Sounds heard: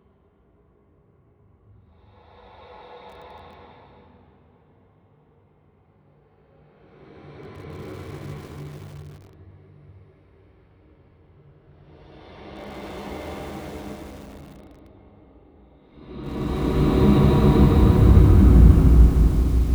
door open close, footsteps, keychain